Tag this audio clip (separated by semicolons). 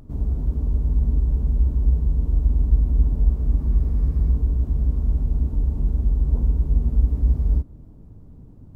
motor; norway